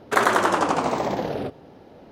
Time's up 03
This sound is created from aplause recorded by IC recorder and apply Delay in Audacity:
Delay tipe: Bouncing ball
Delay level per echo: 1,25 dB
Delay time: 0,100
Pitch change effect: pitch/tempo
Pitch change per echo: -1,0%
Number of echoes: 30